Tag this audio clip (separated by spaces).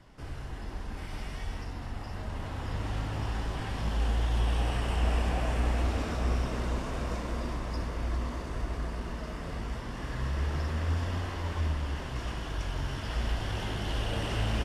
afternoon ambient cars city field-recording sparrows street trains urban